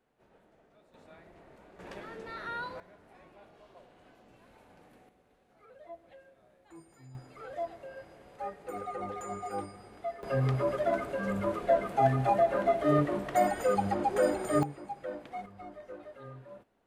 Street organ playing a popular tune in a big wharf hall during a harbour fair in Vlissingen, Netherlands. Zoom H4n